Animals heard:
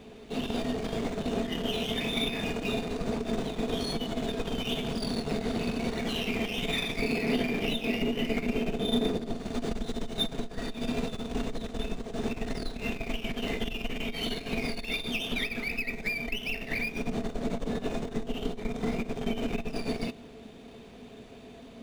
Iiwi, Red-billed Leiothrix